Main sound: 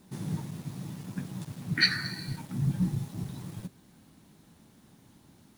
sniff